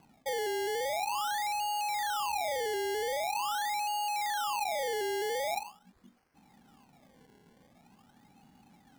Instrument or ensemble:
renaissance organ